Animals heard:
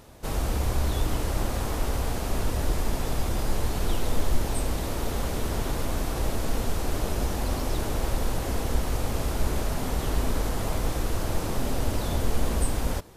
Blue-headed Vireo, Chestnut-sided Warbler, Unknown